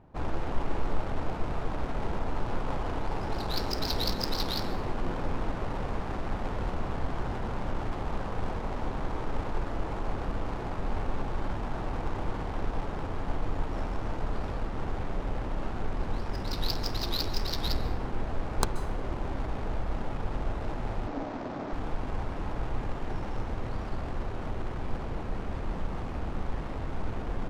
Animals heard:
Brown Creeper, Common Yellowthroat